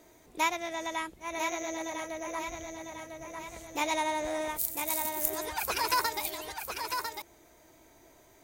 9 years old kids have had enough with you, their teacher. They staged a coup and surrounded you in the shcoolyard to end your tyranny. Mockery has always been an efficient weapon against dictators and so they are sticking their tongues out laughing to strip you of the last bit of your authority.
For this metaphoric execution, I used an extract of a classmate testing the recorder and our own laughs after the attempt. I sped up the pace of the track to give a childish tone to our voices and used an echo effect to amplify the impression that there are several sources for the sound.
Code typologie de Schaeffer : V''
Masse : son tonique
Timbre harmonique : son brillant, assez éclatant
Grain : Lisse
Allure : Vibrato
Dynamique : Attaque plutôt douce
Profil mélodique : variation serpentine
Profil de masse : Site : on entend différentes hauteurs.